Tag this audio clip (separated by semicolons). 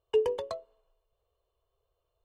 tone; Beep; sounds; ring; App; development; Click; Button